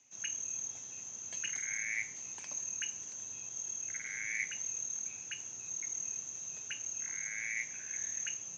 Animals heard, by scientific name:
Leptodactylus podicipinus, Pithecopus azureus